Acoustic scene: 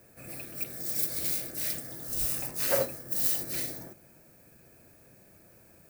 kitchen